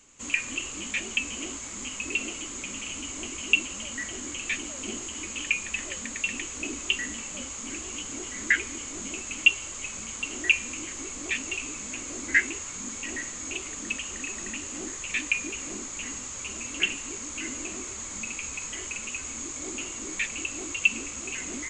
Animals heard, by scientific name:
Boana bischoffi, Leptodactylus latrans, Physalaemus cuvieri, Sphaenorhynchus surdus